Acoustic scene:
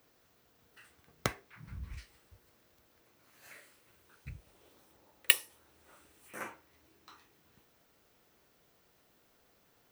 restroom